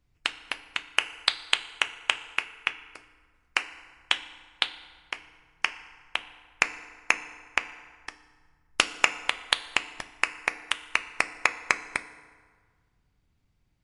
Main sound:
clapping